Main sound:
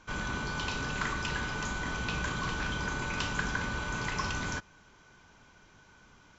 pump